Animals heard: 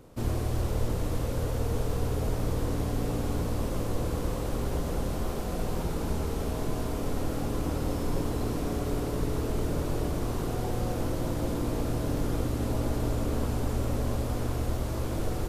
Black-throated Green Warbler, Golden-crowned Kinglet